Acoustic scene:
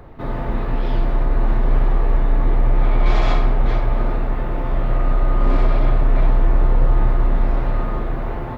elevator